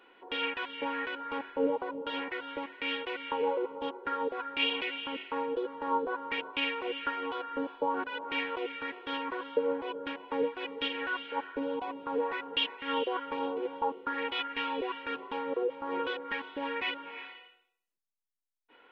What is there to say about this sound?
Happy synth loop made with a Korg Triton. Delay and reverb added.
happy, keyboard, loop, music, synth